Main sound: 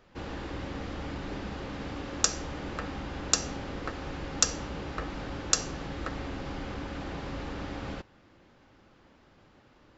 valve